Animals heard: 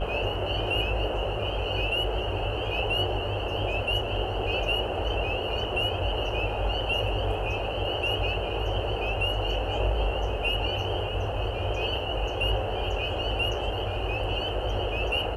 Swamp Sparrow